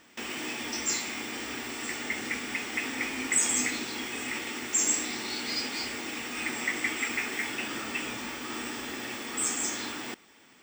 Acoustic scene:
park